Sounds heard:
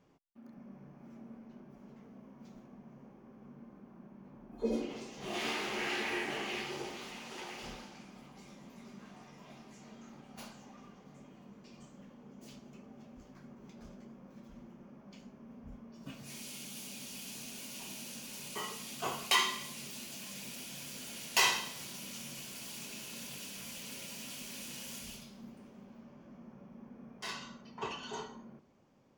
cutlery dishes, footsteps, light switch, running water, toilet flushing